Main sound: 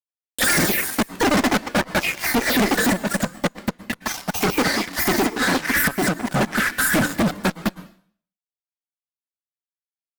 laughter